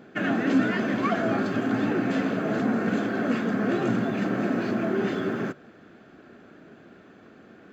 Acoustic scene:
residential area